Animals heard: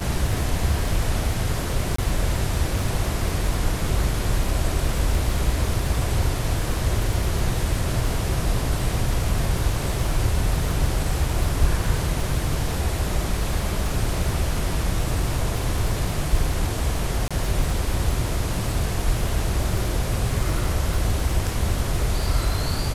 Eastern Wood-Pewee